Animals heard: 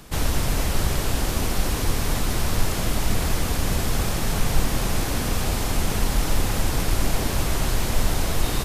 Winter Wren